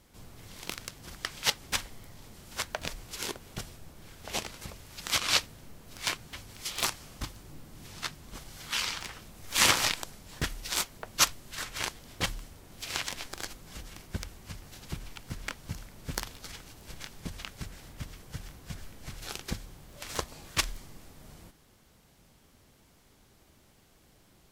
paving 03b slippers shuffle tap
Shuffling on pavement tiles: slippers. Recorded with a ZOOM H2 in a basement of a house: a wooden container filled with earth onto which three larger paving slabs were placed. Normalized with Audacity.
steps, footstep, step